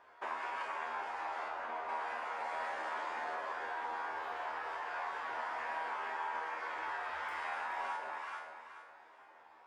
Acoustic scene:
street